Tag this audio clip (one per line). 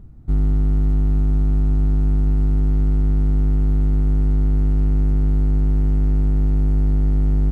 Unit
Alveolus
Rheology
Circuit
Shelf
Signal
Engine
Dual
Battery
Model
Energy
R-Type
Cell
Jitter
Light
Flexfuel
Efficiency
UTV
Path
Electric
ATV
Pulse